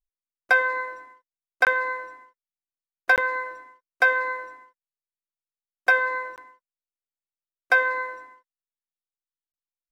Some plucks with old zither instrument recorded at home, retuned in Ableton.
rodentg3, home-recording, Zither